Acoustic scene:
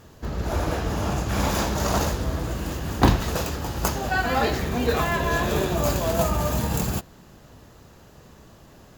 residential area